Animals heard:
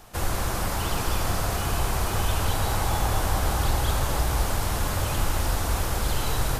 Red-breasted Nuthatch, Red-eyed Vireo